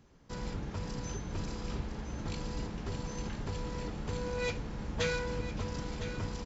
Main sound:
slide rail